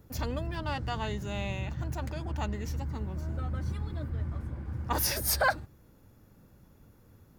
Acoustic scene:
car